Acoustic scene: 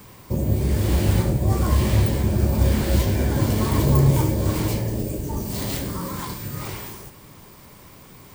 elevator